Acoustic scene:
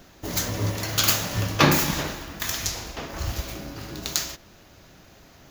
elevator